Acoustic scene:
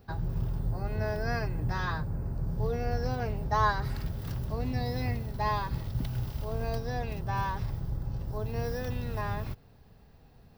car